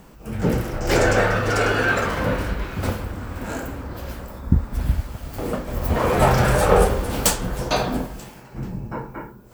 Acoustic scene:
elevator